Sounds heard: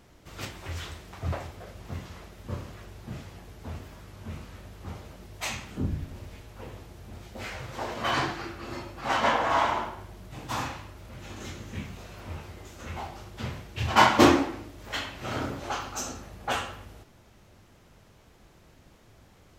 footsteps